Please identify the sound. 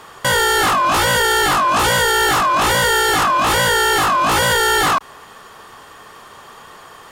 quantum radio snap126
Experimental QM synthesis resulting sound.